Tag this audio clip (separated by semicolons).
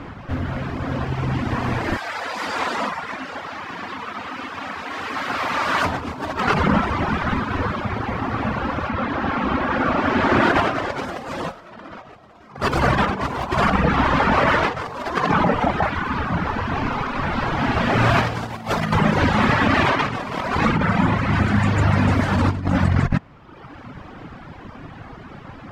car; cars; driving; engine; motor; passing; road; roadway; street